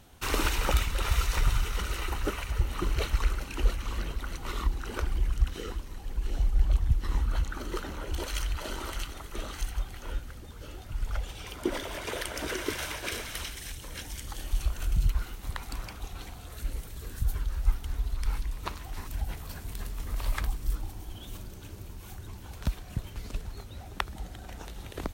Dogs barking, splashing, panting
Some dogs play in a lake. Barking, jumping in to collect sticks, splashing, shaking and panting. Some birds and unfortunately some wind. The loud dog bark is a Rhodesian Ridgeback - Great Dane cross.
barking, dogs, panting, splashing